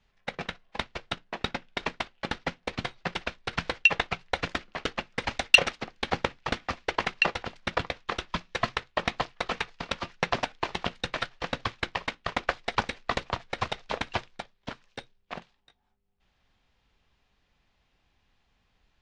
I recorded , this sound using the sand box , that was available to me in the SoundBooth on my campus. I created the horses hoof running sound, by stomping a wooden block into the sand box repetitively and I tried to mimic how a horse would run or move. I also played around with the pacing of the sound recording. So it can be used for a horse that is speeding up and slowing down.